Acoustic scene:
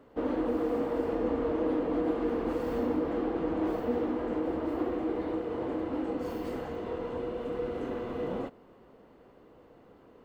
subway